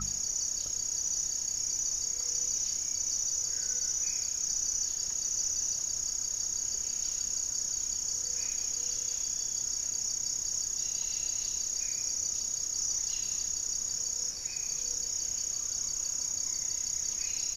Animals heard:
Black-faced Antthrush, Cobalt-winged Parakeet, Gray-fronted Dove, Hauxwell's Thrush, Mealy Parrot, unidentified bird